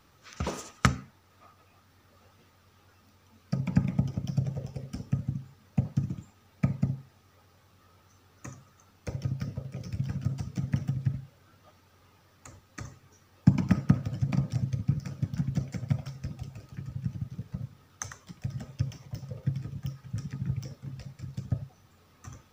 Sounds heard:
keyboard typing